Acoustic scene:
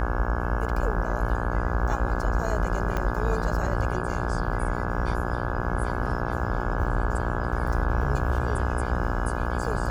car